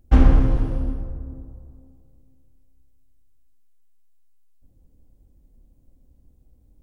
Orchestra Stab
An amazing and great sounding orchestra hit for your music!
Samples and instruments created with the soundfont SGM V2.01.
Software = Audacity. Sequencing device: Midi creating software.